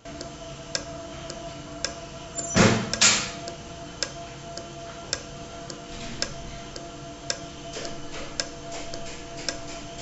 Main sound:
valve